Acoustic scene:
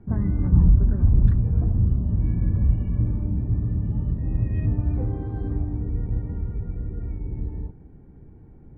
car